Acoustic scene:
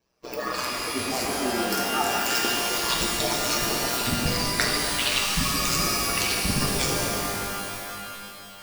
park